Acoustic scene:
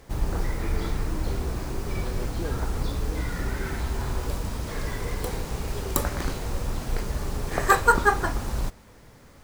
park